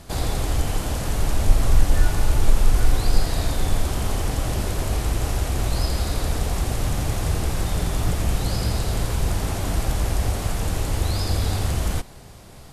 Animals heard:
Eastern Phoebe